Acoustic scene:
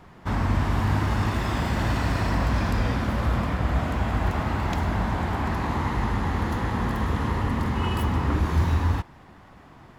street